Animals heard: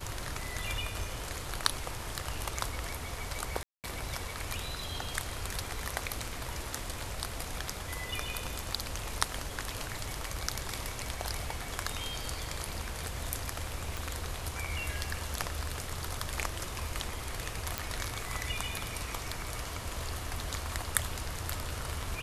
Northern Cardinal, Wood Thrush